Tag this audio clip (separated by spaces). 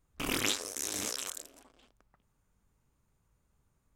fart flatulence liquidy squishy wet